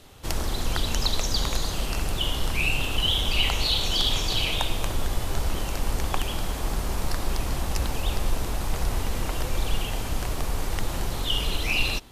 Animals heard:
Ovenbird, Red-eyed Vireo, Scarlet Tanager